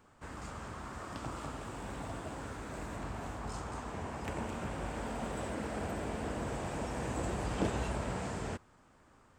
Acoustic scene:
street